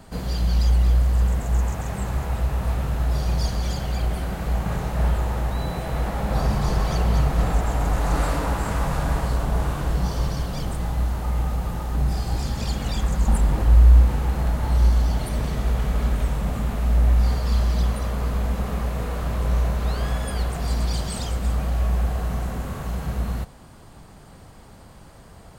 Early Morning at a downtown neighborhood Was a work day.